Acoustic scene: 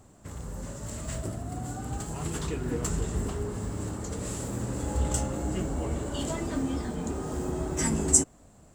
bus